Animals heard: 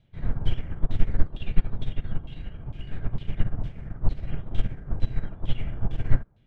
Black-capped Chickadee, Red-eyed Vireo, Veery